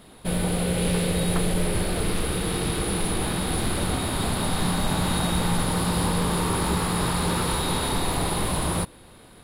Valencia Manises airport departure 2- outside the plane and getting on
On the airport runway waiting to get on the airplane. The engines of the airplane and other crafts can be heard. Then there is the entrance to the cabin and the cabin ambiance when people are seating and placing their luggage
Recorded with binaural head-worn microphones soundman okm